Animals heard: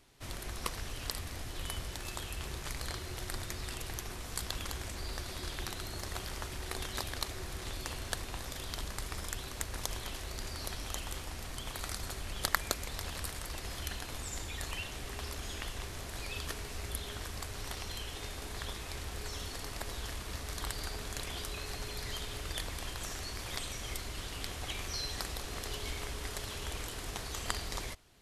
Black-capped Chickadee, Eastern Wood-Pewee, Gray Catbird, Red-eyed Vireo, unidentified bird